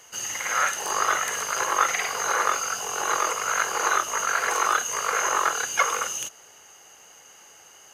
Frogs in Alliagtor Creek at 4am
Frogs, toads, night creatures in a small fresh water creek in Clearwater, Florida. Recorded at 4 a.m. in June